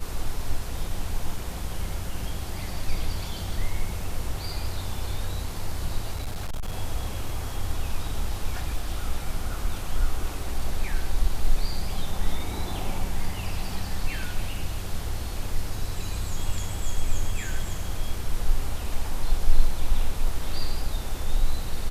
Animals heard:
American Crow, Black-and-white Warbler, Chestnut-sided Warbler, Eastern Wood pewee, Pine Warbler, White-throated Sparrow